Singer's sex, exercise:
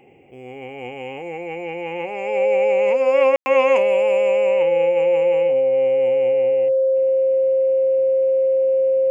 male, arpeggios